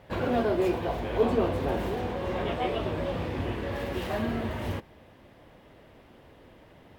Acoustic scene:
cafe